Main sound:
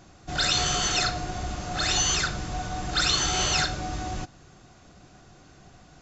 slide rail